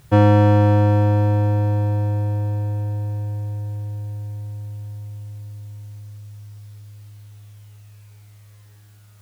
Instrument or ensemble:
fm piano